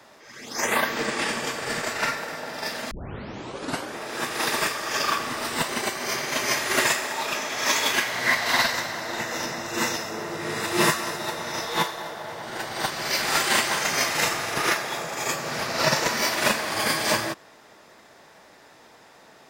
I was testing some VSTis and VSTs and recorded these samples. Some Audition magic added.
More and more reverberation and delay both forward and backward.
echoes, horror, noise, reverberation